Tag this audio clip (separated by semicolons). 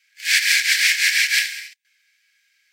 leaf; leaves; rustle; rustling; shake; tree; wind